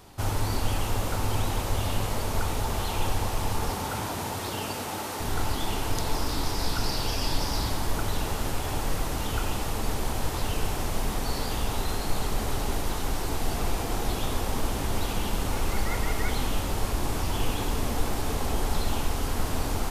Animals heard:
Eastern Wood pewee, Ovenbird, Red-eyed Vireo, White-breasted Nuthatch